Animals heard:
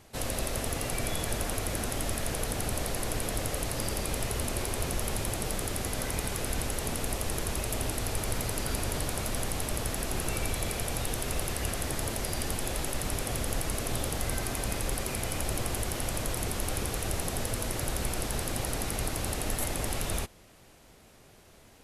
Wood Thrush